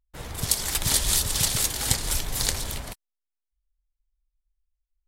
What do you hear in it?
trees rustling
Rustling trees in nature